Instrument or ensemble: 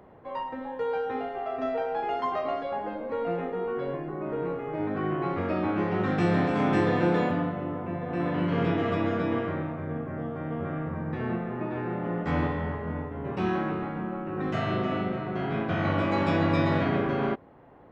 solo piano